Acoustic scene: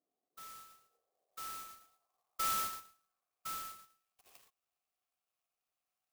car